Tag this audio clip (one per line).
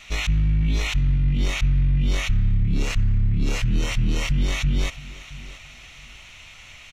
179BPM
Bass
Beat
DnB
Dream
Drum
DrumAndBass
DrumNBass
Drums
dvizion
Fast
Heavy
Lead
Loop
Melodic
Pad
Rythem
Synth
Vocal
Vocals